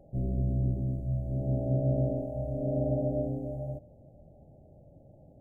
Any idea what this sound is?
wierd-wooo-sound
This could work as a game sound for a raygun powering up, or repeated as a siren. I think it originally started as a drum beat, but I really played around a lot with it before this came out in Audacity.
machine, powerup, woo